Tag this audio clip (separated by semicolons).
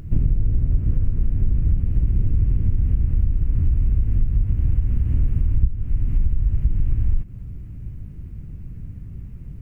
army; caliber; explosion; fire; shot